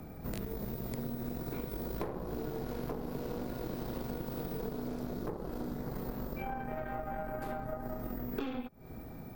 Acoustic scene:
elevator